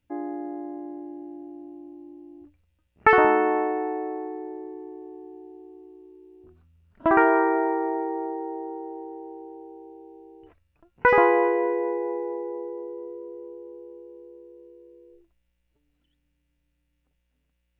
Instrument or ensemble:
electric guitar